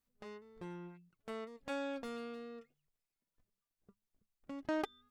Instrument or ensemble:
acoustic guitar